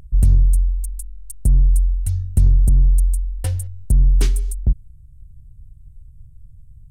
Drumloop A new age starts kick+hihat fill - 2 bar - 98 BPM (no swing)
drum-loop, break, beat, breakbeat, groovy